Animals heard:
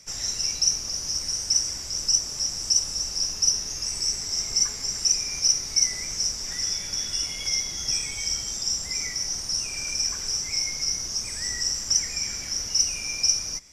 Amazonian Grosbeak, Black-faced Antthrush, Buff-breasted Wren, Hauxwell's Thrush, unidentified bird